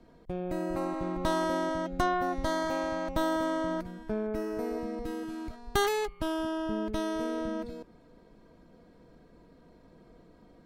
Samples of a (de)tuned guitar project.
guitar, chords